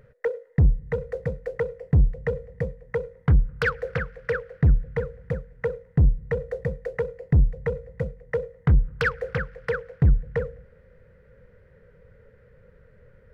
abstract-electrofunkbreakbeats 089bpm-dubimal
this pack contain some electrofunk breakbeats sequenced with various drum machines, further processing in editor, tempo (labeled with the file-name) range from 70 to 178 bpm, (acidized wave files)
this is a simple dub beat
chill, delay, drum-machine, dub, loop, processed, reggae